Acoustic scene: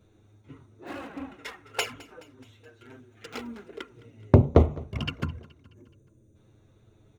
kitchen